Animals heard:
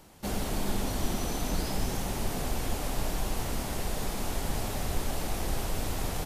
Black-throated Green Warbler